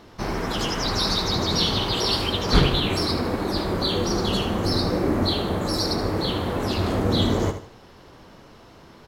Recording of birds in a city park near a train station.